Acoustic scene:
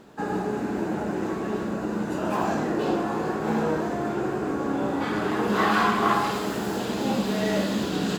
restaurant